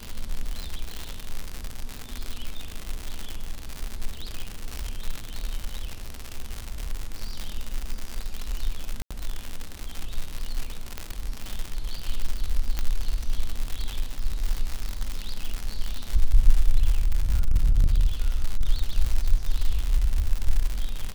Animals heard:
American Crow, Chestnut-sided Warbler, Eastern Wood pewee, Indigo Bunting, Ovenbird, Red-eyed Vireo